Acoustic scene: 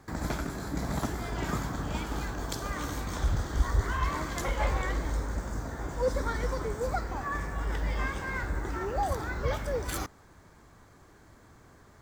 park